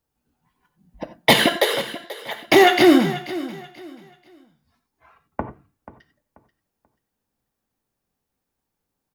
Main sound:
throat clearing